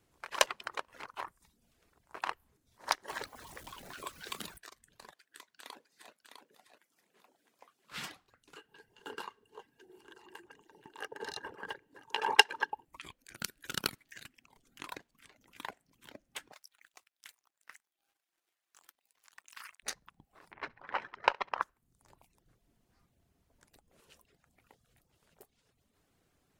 Soul Food 4
A nice black dachshund eating his chunks. His name called Soul and was recorded with the Zoom H4 at home
food, dog, dachshund, breakfast, chunks, kibbles, dinner, puppy, eat, eating